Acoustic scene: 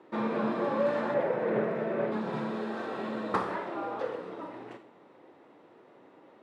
cafe